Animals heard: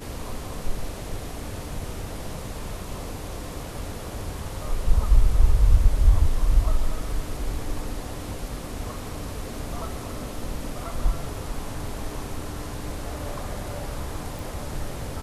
Canada Goose